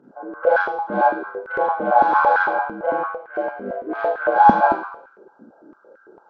wah,wah,wah 100 bpm
Synth ran through a wah and BPF
Synth, wah, Bandpass